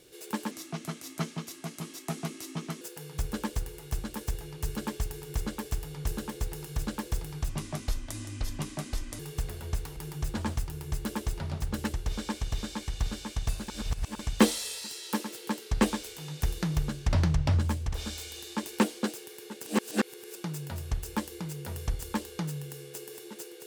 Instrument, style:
drum kit, jazz